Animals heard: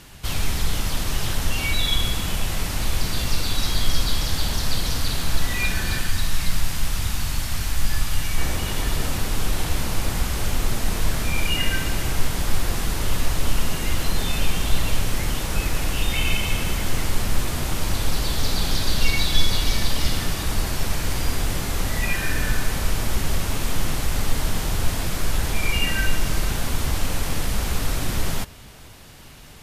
Hermit Thrush, Ovenbird, Rose-breasted Grosbeak, Wood Thrush